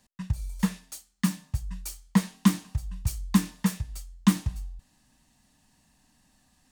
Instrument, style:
drum kit, funk